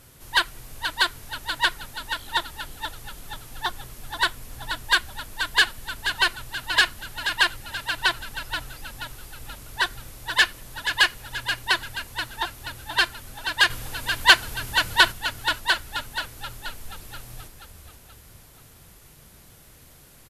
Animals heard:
Erckel's Francolin, Eurasian Skylark